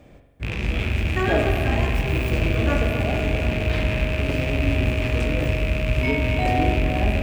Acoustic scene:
crowded indoor